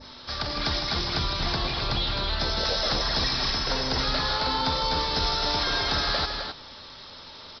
King of the Concrete Jungle Loop
A quick little diddy I threw together to test my new drum kit.